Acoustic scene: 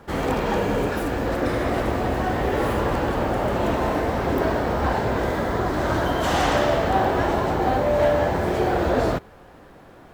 crowded indoor